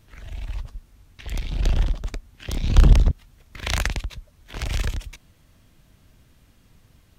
Music 152, Jailene R, flipping through book
152, Book, Music, sounds